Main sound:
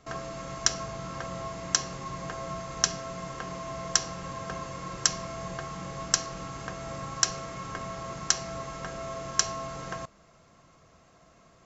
valve